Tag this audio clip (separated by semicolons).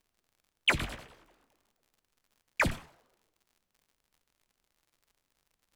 Shoot; Gun; Lazer; Weapon; Sci-Fi; SciFi; Space; Laser